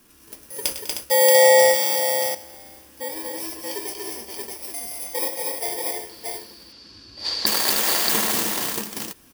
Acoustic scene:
kitchen